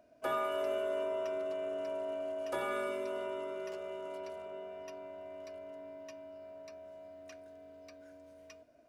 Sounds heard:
tick-tock, clock, mechanisms